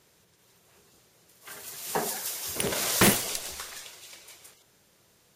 Christmas falling over
This is a sound where a tree falls over, and the christmas balls break.
christmas, fall, over, tree